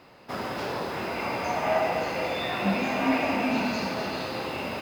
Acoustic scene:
subway station